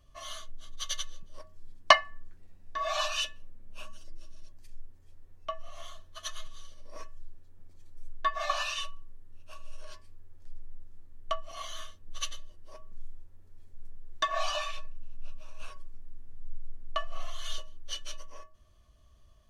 Wooden spatula running around the interior of a frying pan. Reenacting a spatula scooping or moving object in frying pan.